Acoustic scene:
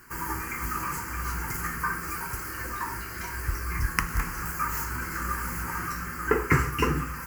restroom